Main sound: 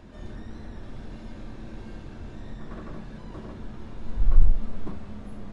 bus